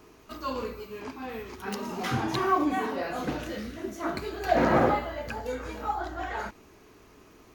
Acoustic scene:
restaurant